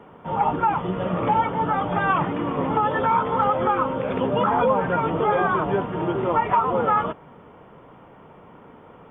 Deportación de ciudadano africano en un vuelo de Air France
African citizen deportation on a flight from Air France